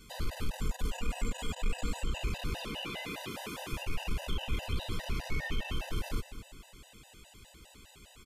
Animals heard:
American Robin, Black-and-white Warbler, Black-throated Blue Warbler, Ovenbird, Scarlet Tanager, Wood Thrush